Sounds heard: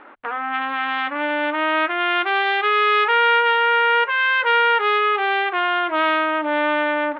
trumpet, brass instrument, musical instrument, music